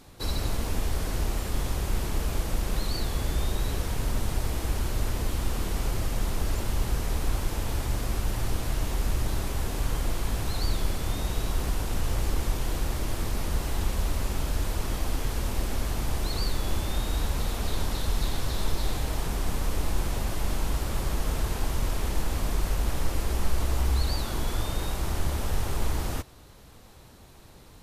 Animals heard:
Eastern Wood pewee, Ovenbird, Pine Warbler